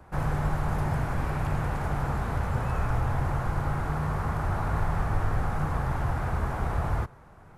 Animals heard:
Tufted Titmouse